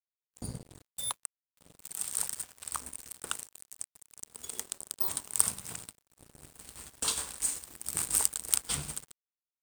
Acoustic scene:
elevator